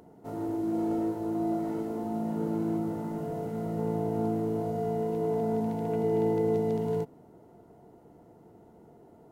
Jeff 01 100 Normalized
I took the following sound created by thatjeffcarter and recorded it to cassette at different volumes.
This sound was recorded from the computer to cassette with the computer sound output volume at 100% of full volume.
The idea is to present several instances of the same sound recorded at different volumes so that the 'tape saturation' effects can be compared.
These samples are intended more as a scientific experiment than to be used for musical purposes - but of course, they can be used as such.
Sound was played from a Toshiba Satelite laptop usging the built-in soundcard (Realtek HD Audio) using Windows XP sound drivers.
Recording system: LG LX-U561
Medium: Sony UX C90 HCF (Type I normal bias 90 min). The tape was new (i.e., not used before) although it was bought around 2 years ago.
Playing back system: LG LX-U561
digital recording: direct input from the Hi-Fi stereo headphone socket into the mic socket on the laptop soundcard. Using Audacity as the sample recorder / editor.